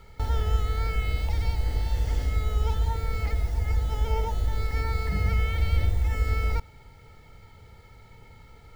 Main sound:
mosquito